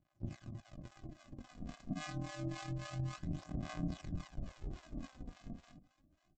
massive distorted impact
An impact sound made using NI Massive, with additional processing.
noise, distorted, impact